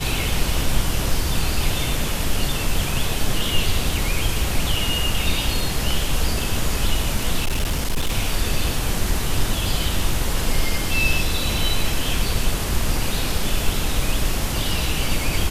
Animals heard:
Hermit Thrush, Red-eyed Vireo, Scarlet Tanager